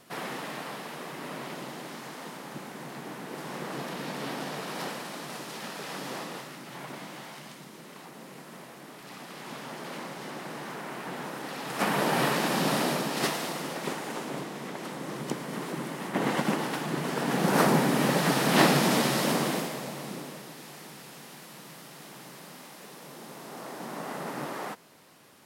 Atlantic waves at sandy beach , ondas do mar na praia, Wellen am Strand
Just waves at the beach.
waves, surf, seaside, wave, Sand, Stereo, shore, breaking-waves, coast, Strand, water, Wellen, ondas, Atlantik, Sandstrand, areia, atlantic, praia, sea, ocean, beach